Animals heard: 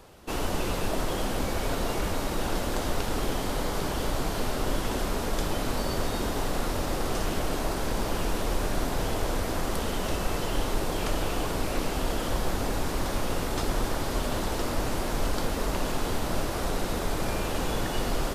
Hermit Thrush, Scarlet Tanager